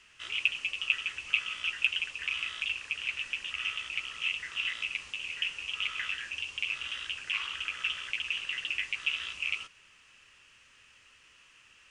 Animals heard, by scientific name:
Boana bischoffi, Scinax perereca, Sphaenorhynchus surdus